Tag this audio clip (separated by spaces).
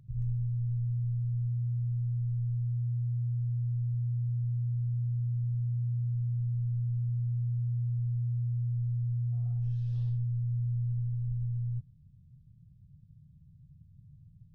foley messager vibrator